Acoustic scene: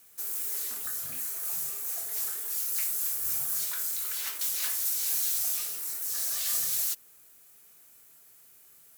restroom